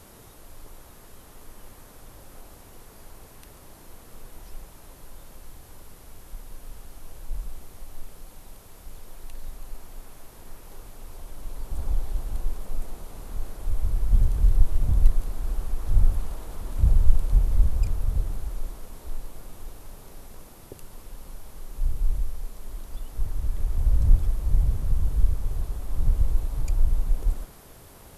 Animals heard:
House Finch